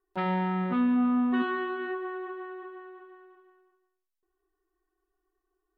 Sound played in Montreal Metro stations before a train leaves.